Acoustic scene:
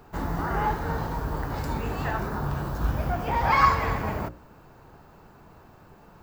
residential area